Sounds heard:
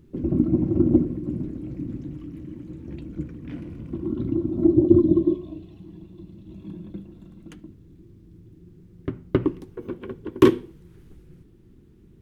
sink (filling or washing), domestic sounds and home sounds